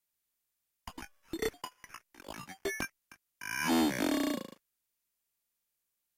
A short sample from a speak and spell toy that I've circuit bent, recorded into my computer via the headphone output of the toy.
toy, bent, circuit